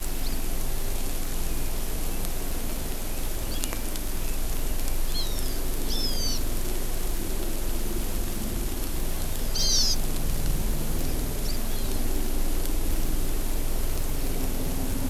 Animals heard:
Hawaii Amakihi, Hawaiian Hawk